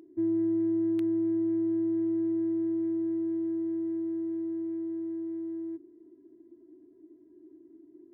Dist Chr A5th up
Standard A 5th chord. A (5th) string open, D (4th) string 2nd fret, G (3rd) string, 2nd fret. Up strum.
chords, distorted, distorted-guitar, distortion, guitar, guitar-chords, rhythm, rhythm-guitar